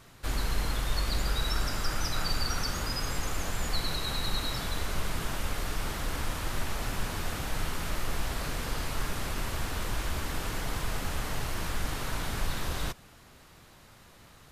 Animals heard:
Ovenbird, Winter Wren